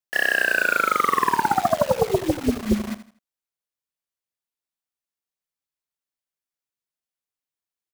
oscillated snippet to produce the sound of an imaginary alien toy...